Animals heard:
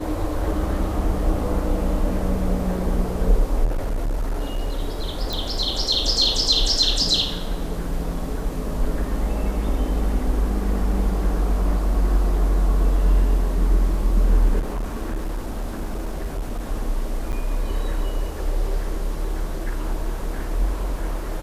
Hermit Thrush, Ovenbird, Red-winged Blackbird